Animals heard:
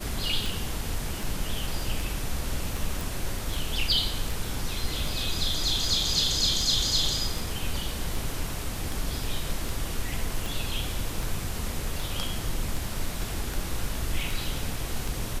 Ovenbird, Red-eyed Vireo